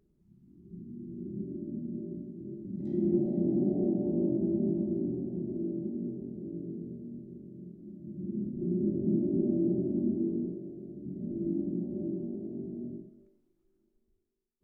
Spring Drum (3)
slow shake of spring drum
drumhead, spring